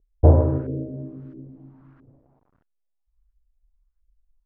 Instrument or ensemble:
frame drum